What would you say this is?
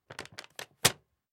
estirar folio de golpe
quickly, paper, strecht